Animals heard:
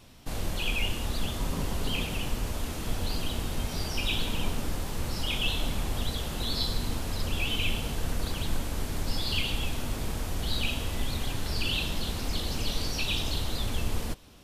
Ovenbird, Red-eyed Vireo, Wood Thrush